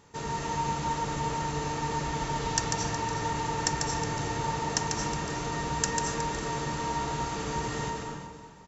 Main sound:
valve